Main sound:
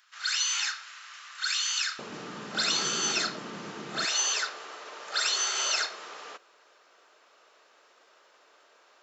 slide rail